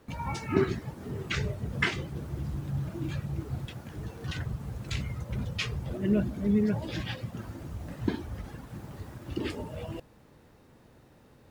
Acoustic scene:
residential area